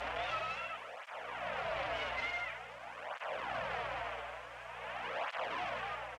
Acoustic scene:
residential area